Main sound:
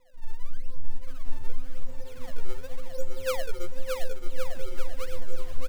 mosquito